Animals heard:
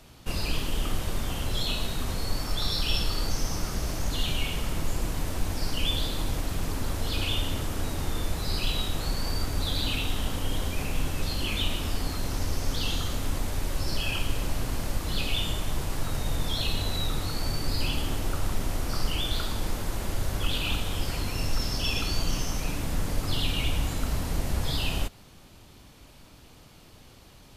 American Robin, Black-throated Blue Warbler, Black-throated Green Warbler, Red-eyed Vireo